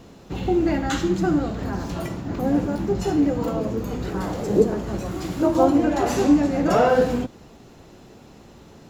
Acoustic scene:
restaurant